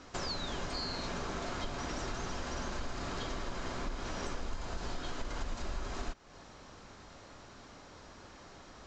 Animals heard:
Common Tody-Flycatcher, Rufous-collared Sparrow